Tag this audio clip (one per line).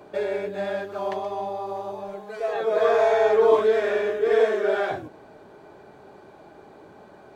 amazon
brasil
brazil
caiapo
chant
field-recording
indian
indio
kayapo
male-voices
music
native-indian
rainforest
ritual
tribal
tribe
tribo
voice
warrior